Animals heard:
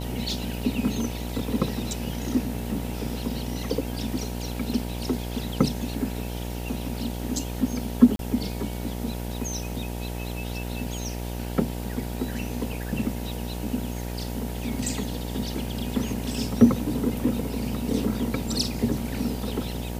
Rüppell's Starling, Scarlet-chested Sunbird, Sulphur-breasted Bushshrike